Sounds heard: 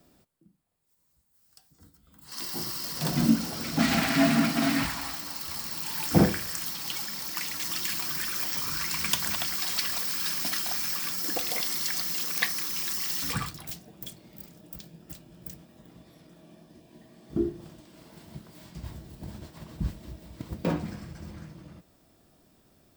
running water